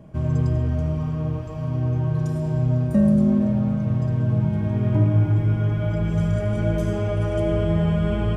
Cave temple - atmo orchestral drone thriller
thrill, ghost, drama, terror, sinister, creepy, phantom, suspense, Gothic, thriller, temple, drone, Cave, orchestral, haunted, background-sound, atmo